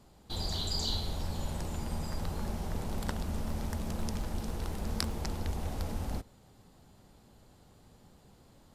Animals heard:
Black-throated Green Warbler, Blackburnian Warbler, Ovenbird